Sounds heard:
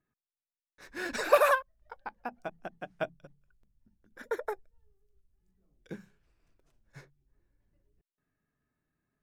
laughter, human voice